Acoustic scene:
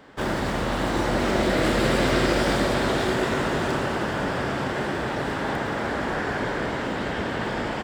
street